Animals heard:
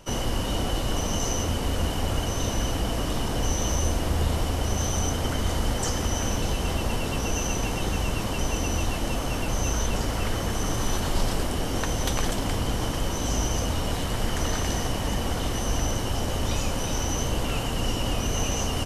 Rufous-capped Warbler